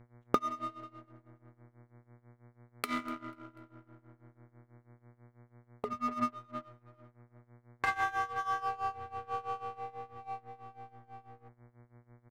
sigil-mgReel-perc
"Sigil" Reel 2: Percussion
Created by Nathan Moody, formatted for use in the Make Noise soundhack Morphagene.
This is one of two Morphagene Reels made from one-of-a-kind handmade electro-acoustic instruments and found objects created by sound designer and musician Nathan Moody, an outgrowth of his 2018 album, "The Right Side of Mystery."
This reel is focused on percussive, inharmonic content from found objects and one-of-a-kind handmade instruments including metal table tops, perforated steel gongs, stretched springs, steel tubes, a drum made from packing tape, shakers made of tin cat food lids, and much more. They were struck with rubber mallets, carbon fiber rods, drumsticks, and woolen tympani mallets. They were recorded with a variety of microphones (Sennheiser MKH50, DPA 4061, Audio-Technica AT4050, Shure SM57 and Beta 52a), through AwTAC Channel Amplifier and Neve 511 preamps.